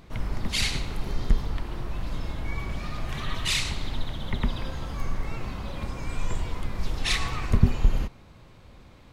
Un audio de diverses aus passeriformes i psitaciformes: com gafarrons, pardals i cotorretes de pit gris. Al parc del Fondo d'en Peixo a EL Prat de Llobregat, Barcelona.